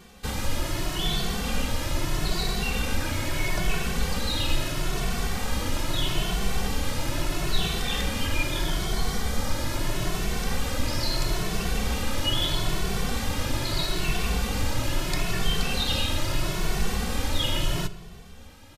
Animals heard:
Blue-headed Vireo, Hermit Thrush